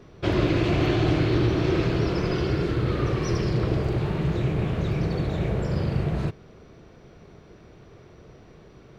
Helicopter flying over hospital grounds
This is a binaural recording of a helicopter flying overhead. The recording was made in the parking lot of a local hospital.